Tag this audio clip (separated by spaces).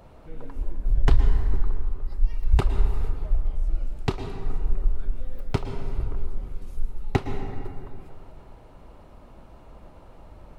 ball basket sport